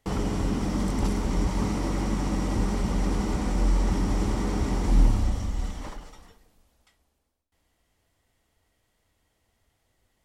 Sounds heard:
idling, engine